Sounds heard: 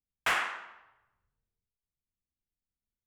clapping, hands